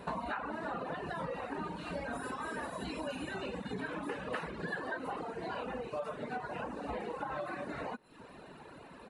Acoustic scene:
cafe